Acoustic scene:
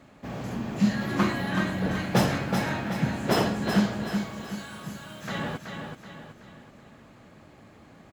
cafe